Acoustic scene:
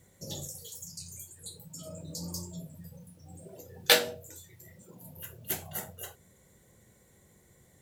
restroom